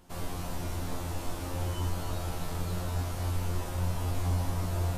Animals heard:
Eastern Wood pewee, Hermit Thrush